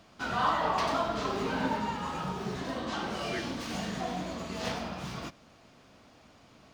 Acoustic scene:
crowded indoor